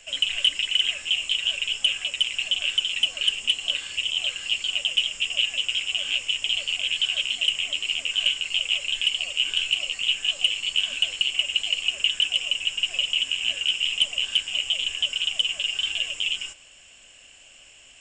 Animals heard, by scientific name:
Boana bischoffi, Leptodactylus latrans, Physalaemus cuvieri, Sphaenorhynchus surdus